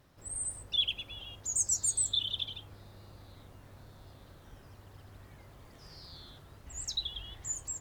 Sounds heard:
bird vocalization and bird call and bird song, bird, wild animals, animal